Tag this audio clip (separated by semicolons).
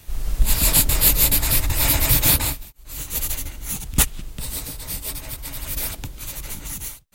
CZ; Czech; Pansk; Panska